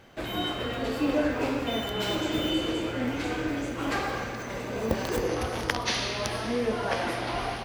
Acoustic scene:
subway station